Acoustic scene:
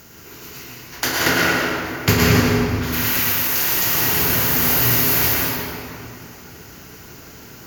restroom